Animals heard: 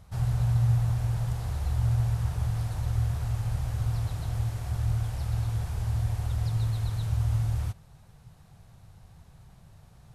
American Goldfinch